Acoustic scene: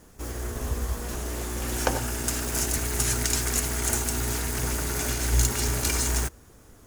kitchen